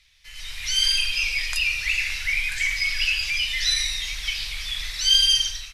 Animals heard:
Apapane, Iiwi, Red-billed Leiothrix